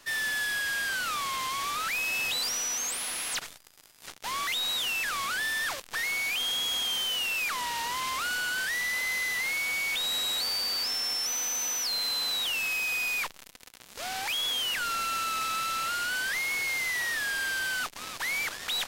A cheesy AM/FM/TV/CB/WEATHERBAND radio plugged into the dreadful microphone jack on the laptop out on the patio.